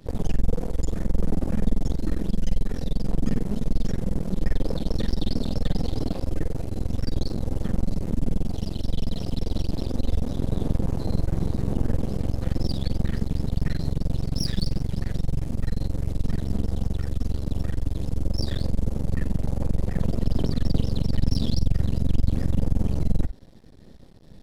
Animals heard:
Erckel's Francolin, Hawaii Amakihi, Warbling White-eye